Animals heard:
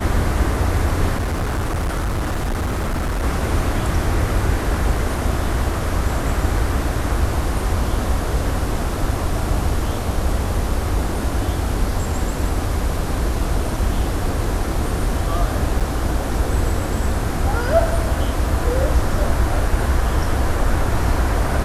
Black-capped Chickadee